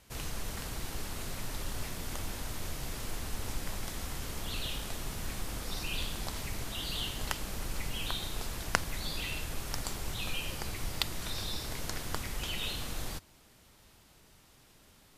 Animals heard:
Red-eyed Vireo